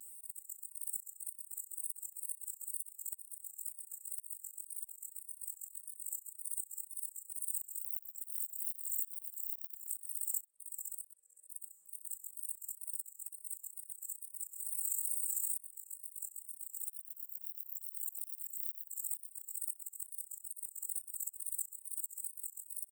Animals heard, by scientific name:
Tettigonia viridissima